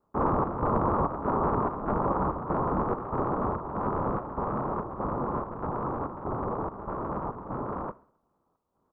A laser hit with a massive reverb